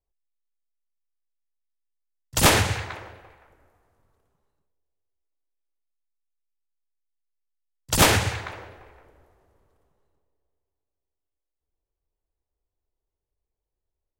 Gun shots
Differences between samples:
First have have different timing is the slider before the bang.
The next have varying bits of decay.
The rest have different frequencies emphasized. These were originally created with the idea of using them for a mobile game, so I wasn't sure which frequencies would translate best to small mobile speakers.